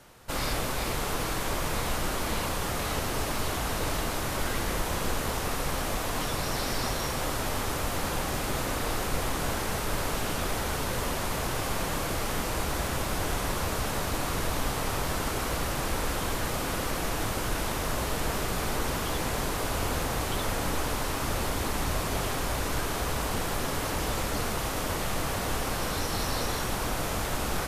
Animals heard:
MacGillivray's Warbler, Steller's Jay